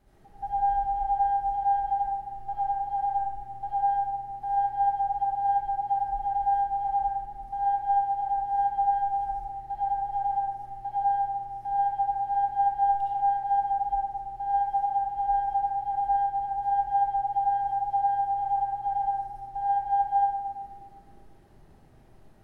Morse code from morse code generator. It says 'Paul is awesome Mike is a dope etc...' Zoom h1